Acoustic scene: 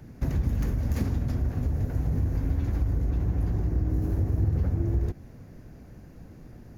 bus